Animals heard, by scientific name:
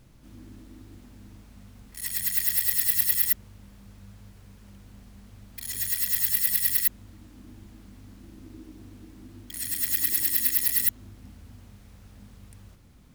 Parnassiana chelmos